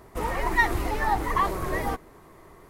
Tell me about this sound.
Strandbad - im Wasser - Sommertag - Parsteiner See - 201107
Recorded summer 2011 in a lake called "Parsteiner See" - Germany, region Brandenburg, near the village Parstein.
atmosphere, summerday